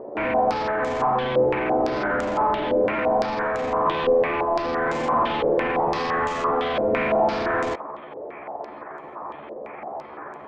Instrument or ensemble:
solo piano